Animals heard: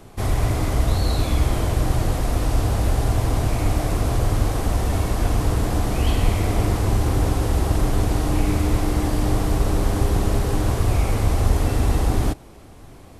Eastern Wood-Pewee, Great Crested Flycatcher